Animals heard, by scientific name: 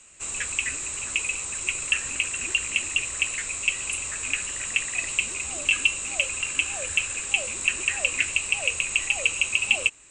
Leptodactylus latrans, Physalaemus cuvieri, Sphaenorhynchus surdus